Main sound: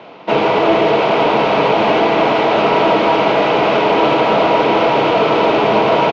fan